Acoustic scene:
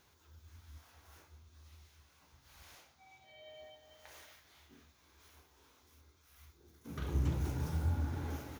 elevator